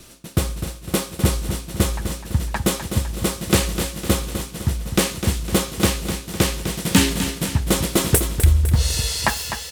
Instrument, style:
drum kit, rock